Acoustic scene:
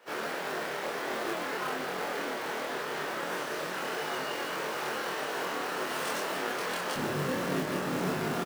subway station